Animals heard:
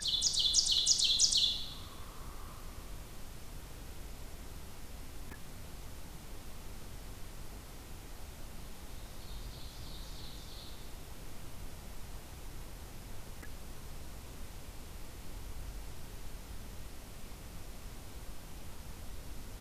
Hairy Woodpecker, Ovenbird